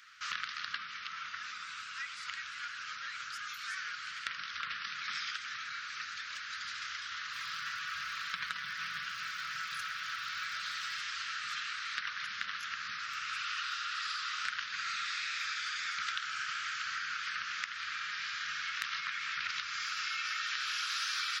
Fireworks-Street2
Walking down a semi-busy street with fireworks exploding in the background. Cars and trucks driving by. Similar to a street with explosions or gunshots in the background. Clip # 2.